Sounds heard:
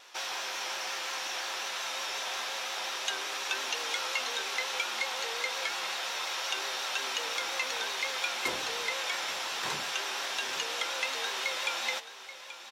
phone ringing, vacuum cleaner, window open close